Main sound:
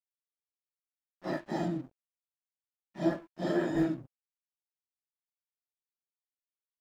throat clearing